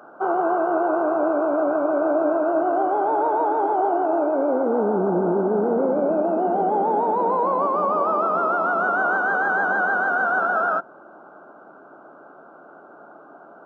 ghostly horror haunted scary creepy ambient sound, good to use for Halloween event